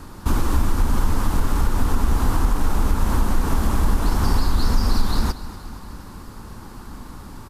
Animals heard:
Common Yellowthroat